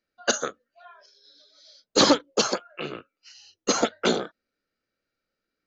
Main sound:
cough